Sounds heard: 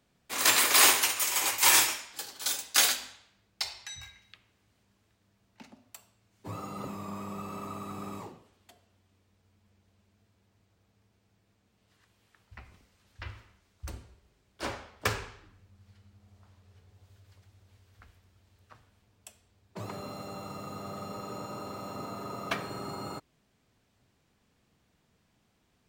coffee machine, cutlery dishes, footsteps, window open close